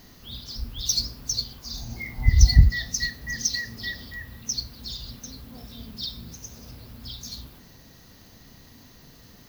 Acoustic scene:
park